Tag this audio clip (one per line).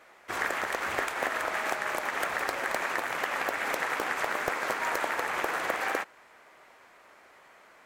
cheering
long
appreciation
whooping
whoop
group
cheer
clapping
audience
concert-hall
applause